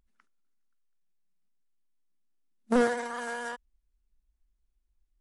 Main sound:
insect buzz